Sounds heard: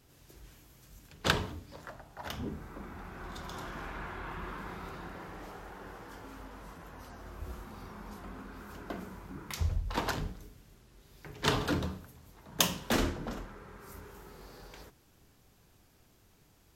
window open close